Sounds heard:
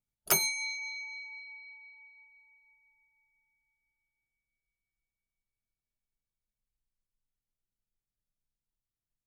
bell